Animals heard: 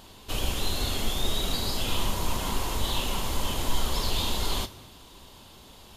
Common Yellowthroat, Eastern Wood pewee, Red-eyed Vireo